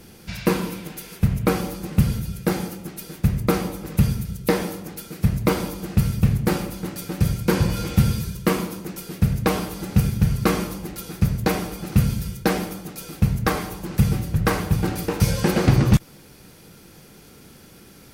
live groove big room drums
8 Bars of big live room drums with a groove shaker.
8-bars, big-room, drums, funky-drummer, groove